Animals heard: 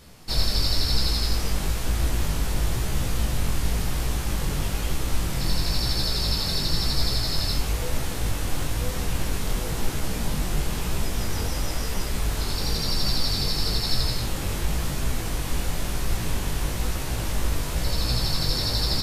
Dark-eyed Junco, Yellow-rumped Warbler